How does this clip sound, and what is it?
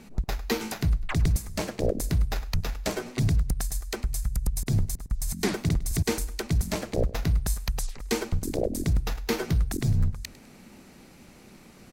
Experimental drums 03
140bpm, computer, electronic, FL-STUDIO, glitch, Illformed, loop, vst